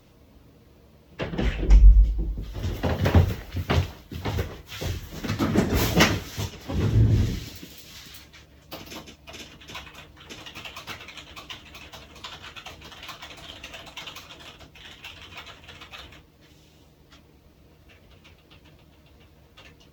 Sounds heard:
door open close, footsteps, keyboard typing